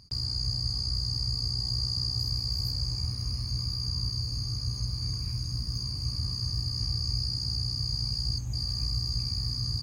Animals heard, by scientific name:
Gryllus rubens